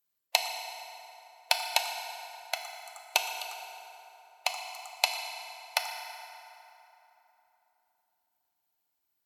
es-mouseclicks
click, clicking, computer, keyboard, laptop, mouse, typing